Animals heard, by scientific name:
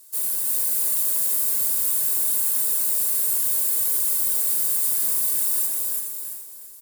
Barbitistes yersini